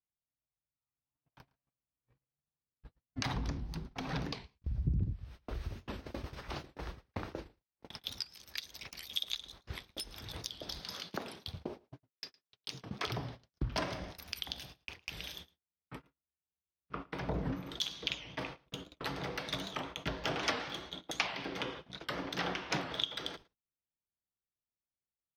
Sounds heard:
door open close, footsteps, keychain, window open close